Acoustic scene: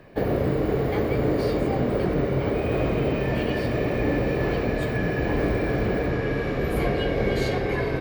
subway